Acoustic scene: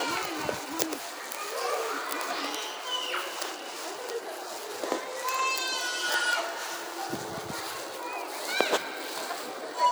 residential area